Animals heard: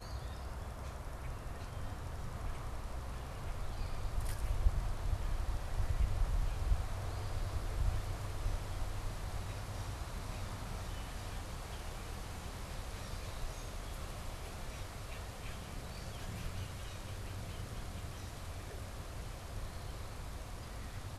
Eastern Phoebe, Red-winged Blackbird, Song Sparrow